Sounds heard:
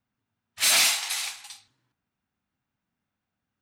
crushing